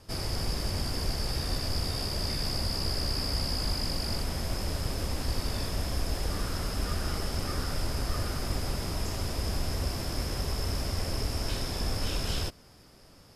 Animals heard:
American Crow, Blue Jay